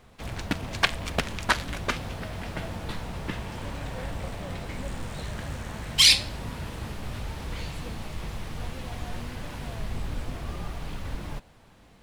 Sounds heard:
bird, wild animals, animal